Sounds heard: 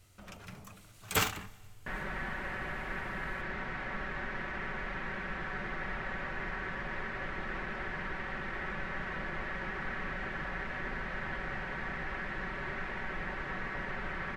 mechanisms